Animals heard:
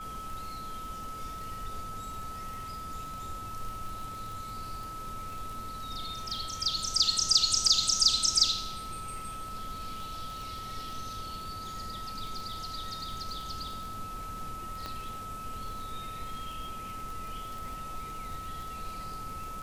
Black-capped Chickadee, Black-throated Blue Warbler, Black-throated Green Warbler, Blackpoll Warbler, Blue Jay, Eastern Wood pewee, Ovenbird, Red Squirrel, Rose-breasted Grosbeak